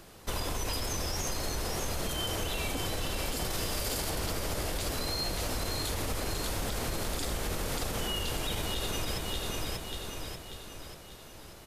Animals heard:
Hermit Thrush, Hermit Warbler